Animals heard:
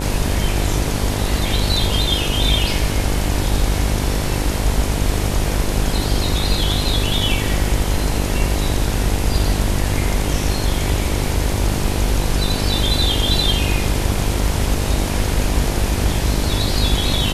Veery, unidentified bird